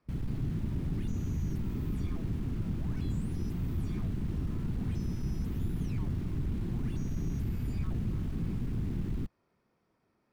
Screaming machine, 08.01.2014
Created with the Korg Monotribe groovebox, a Doepfer A-100 modular synthesizer and a TC Electronic Flashback delay.
Created with the Korg Monotribe groovebox, a Doepfer A-100 modular synthesizer and a TC Electronic Flashback delay.
Monotribe -> A-100 -> Flashback
Recorded on the 8th of January 2014 using Cubase 6.5
I believe I modulated the filter at audio-rate, perhaps I also bitcrushed the signal before that.
It's always nice to hear what projects you use these pieces for.
You can also check out my pond5 profile. Perhaps you find something you like there.
70s, agony, analogue, angry, computer, death, disturbing, failing, fear, horror, machine, musical-screams, pain, painful, radiophonic, retro, robot, Science-Fiction, Sci-Fi, scream, screaming, screams, shout, voice, vowel, weird, yell, yelling